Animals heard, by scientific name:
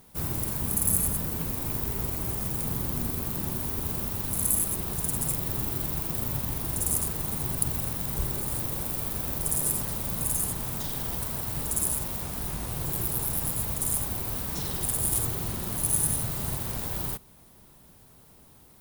Pseudochorthippus parallelus